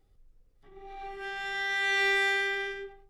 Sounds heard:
bowed string instrument, musical instrument, music